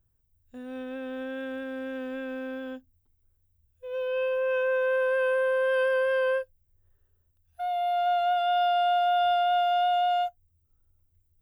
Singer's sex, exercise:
female, long tones